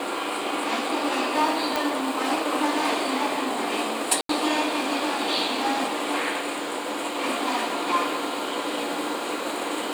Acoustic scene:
subway